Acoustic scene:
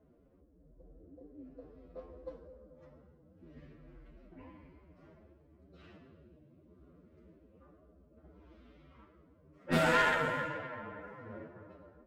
elevator